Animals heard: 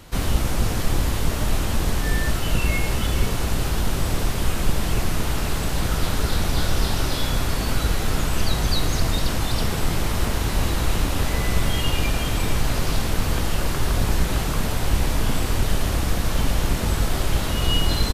American Crow, Hermit Thrush, Indigo Bunting, Ovenbird, Red-eyed Vireo